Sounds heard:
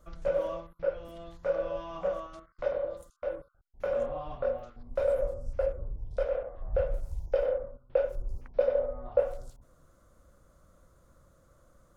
singing, human voice